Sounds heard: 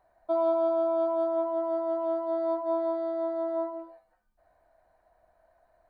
wind instrument and woodwind instrument, musical instrument, music